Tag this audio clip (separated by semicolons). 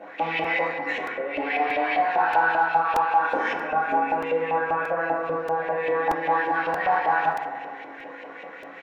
Mekong; Buddha; holy; field-recording; Monk; river; prayer; scripture; meditation; sensaikharam; Buddhism; Asia; chant; UNESCO; religion; Wat; temple; Laos; Sene; Luang; monastery; Lao; Luang-Prabang; Theravada; Prabang; Monks; pray; recite